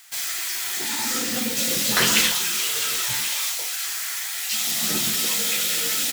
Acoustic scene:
restroom